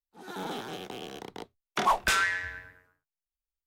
Foley sound effect made for theatre and film. Recorded with Akg 414 and mixed in Cubase.